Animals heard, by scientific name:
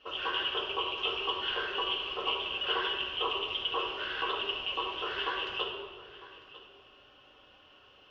Boana faber, Elachistocleis bicolor, Physalaemus cuvieri, Scinax perereca, Sphaenorhynchus surdus